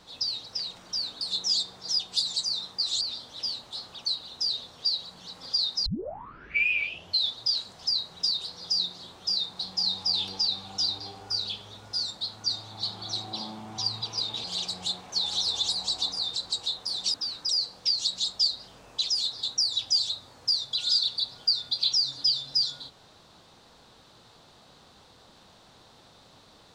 This was recorded on a small sony dictation recorder called the ICD-UX560F with it's built-in mic. The scene used was the "The Auto Rec" with the mic Sensitivity at medium.
The original recording was separated into two parts. Hopefully this will be use.